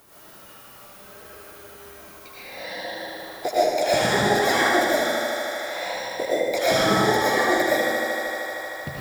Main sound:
cough